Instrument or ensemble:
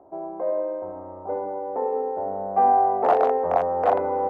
solo piano